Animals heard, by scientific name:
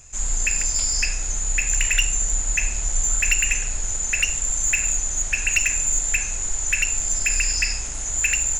Leptodactylus podicipinus